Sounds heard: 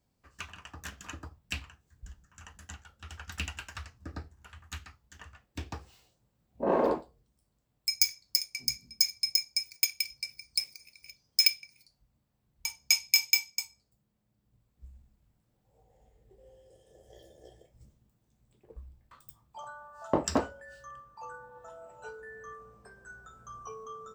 bell ringing, cutlery dishes, keyboard typing, phone ringing